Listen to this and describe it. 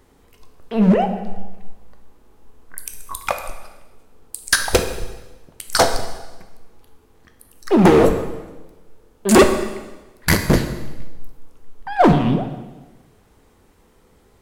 Dog Sounds Gulp Chew Swallow
This sound has many different dog type swallows chews and gulping. I was trying to this for my mobile app game. Listen to it you may find what you need. The quality is ok and some are really bad. Good luck!